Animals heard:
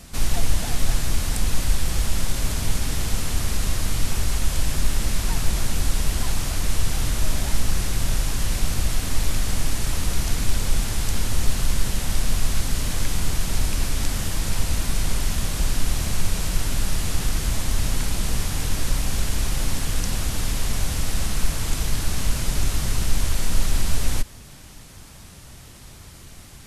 Hawaiian Petrel